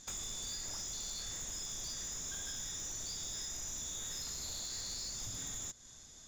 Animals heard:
unidentified bird